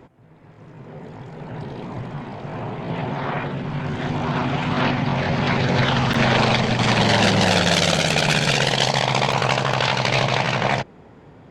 Low Airplane Fly By
A real FW-190 performing a low-altitude flyby next to the camera. Recorded at Flying Legends Airshow, edited in Audacity for removal of background noise.